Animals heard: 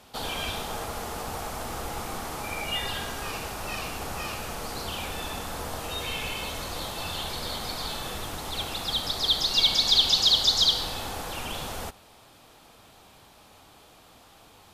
Blue Jay, Ovenbird, Red-eyed Vireo, Wood Thrush